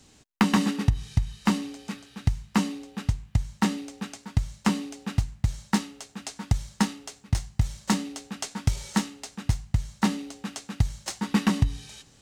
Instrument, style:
drum kit, funk